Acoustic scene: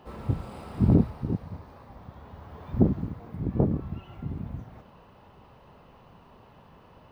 residential area